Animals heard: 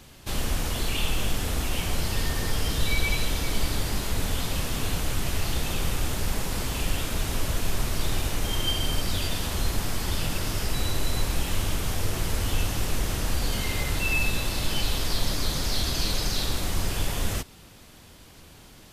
Black-throated Green Warbler, Hermit Thrush, Ovenbird, Red-eyed Vireo